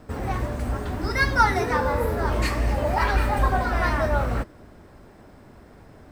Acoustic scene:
park